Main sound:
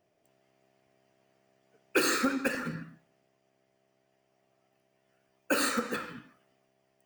cough